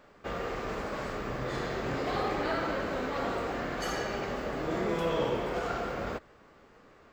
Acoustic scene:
subway station